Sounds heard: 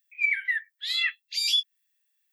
bird, wild animals, animal